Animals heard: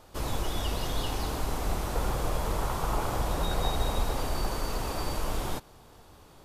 Black-capped Chickadee, Chestnut-sided Warbler, Veery, White-throated Sparrow